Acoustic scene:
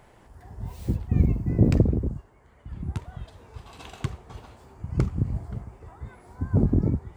park